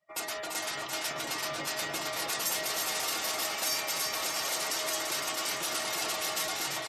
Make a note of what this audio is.
A near-six-minute Durga Pujo dhaak beats performance from the Indian festival, with various tempo and rhythms. Recorded in Kolkata in October 2021 during Dashami, using a Zoom F1 field recorder and shotgun mic. The pitch is a tad loud in patches, so listen to the full audio to select sections that sound best. Troupe of 'dhaakis' (the drum players) are from Baraasat, West Bengal, India.